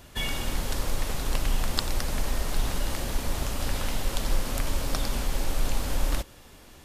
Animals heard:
Hermit Thrush